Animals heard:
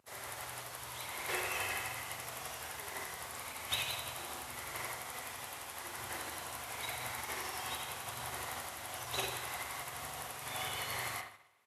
American Robin